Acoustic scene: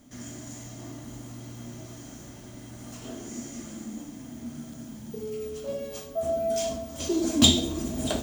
elevator